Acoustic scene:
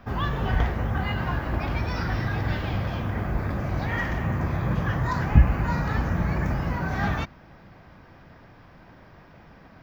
park